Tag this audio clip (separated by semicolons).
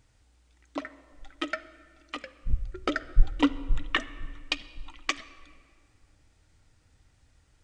bathroom; plunger; toilet